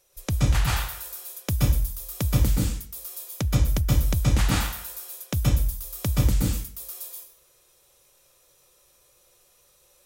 On Rd loop 9
A slow paced loops that can be used with hip-hip or dub step perhaps?
dub-step, hip-hop, On-Rd, On-road, slow, snare